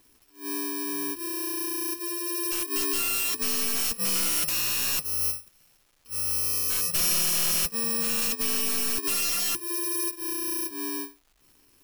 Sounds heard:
wind instrument and woodwind instrument, musical instrument, music